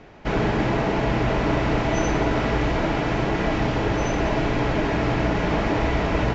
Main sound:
fan